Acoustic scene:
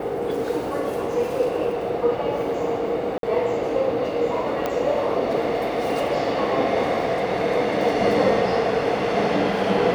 subway station